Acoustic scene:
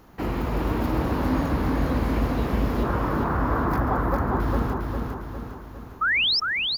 residential area